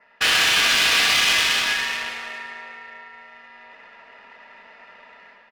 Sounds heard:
hi-hat, cymbal, percussion, musical instrument, music